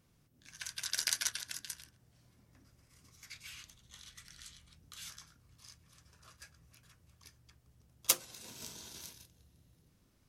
Fosfor prende
fuego, rastrillar